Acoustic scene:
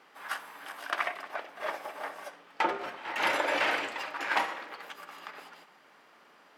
kitchen